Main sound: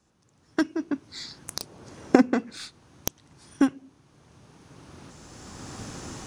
laughter